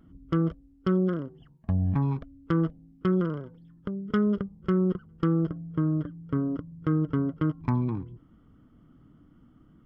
Electric bass guitar loop 3 bpm 110
Thank you for listening and I hope you will use the bass loop well :-)
110, 110bmp, bass, bmp, guitar, loop